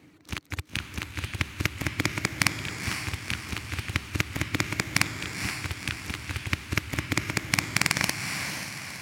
Pitched and Looped Sputter Top
Modified from a previously posted sound file, "Sputter Top", where I twisted a child safety cap on a pill bottle at differing speeds. This one pitched up a sample of that and then looped it for a "triplet" rhythm.
shift, rhythmic, pill, pitch, plastic